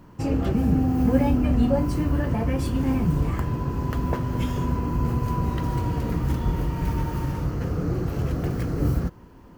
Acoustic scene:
subway